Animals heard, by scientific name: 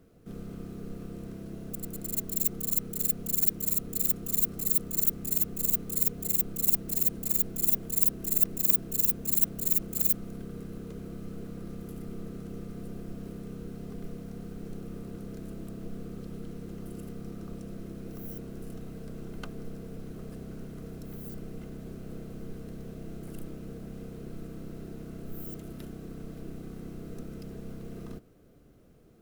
Broughtonia domogledi